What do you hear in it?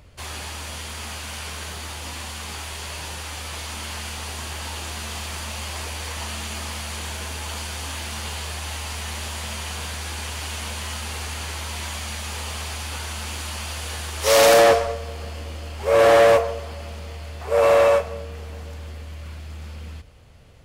geneva lake boat on departure from lausanne
departure of a paddle steamer boat from CGN fleet on lake leman.
boat, field-recording, paddle, steamer